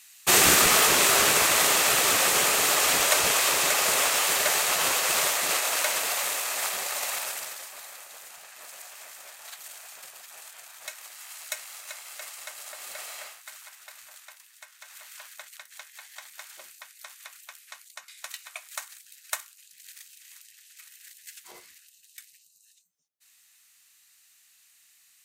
Intense Sizzling 3
The sound of water being poured onto a pre-heated frying pan, creating a intense sizzling noise.
Recorded using the Zoom H6 XY module.
boiling, bubbling, burning, fizzing, heat, hissing, hot, liquid, sizzling, water